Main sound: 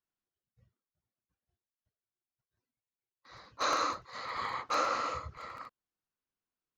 sigh